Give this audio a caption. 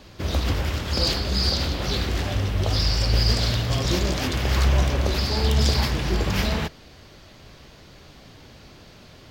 Sound Walk to UVic
This sound recording was done during a class exercise. It was recorded in University of Vic.
ambient, bird, birds, campus, car, field-recording, soundscape, university, uvic